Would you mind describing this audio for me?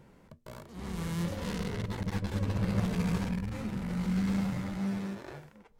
je rubberman
Sound of rubber stretching, created from multi-tracked balloons being rubbed
balloon, stretch